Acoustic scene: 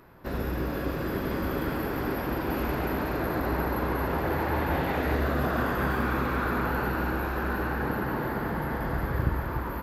street